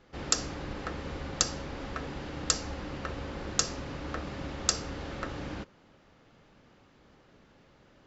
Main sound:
valve